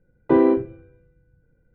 Assorted chord oneshots played on a piano that I found at the University Of Sydney back in 2014.
Sorry but I do not remember the chords and I am not musical enough to figure them out for the file names, but they are most likely all played on the white keys.